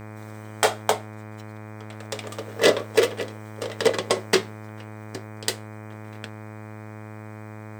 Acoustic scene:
kitchen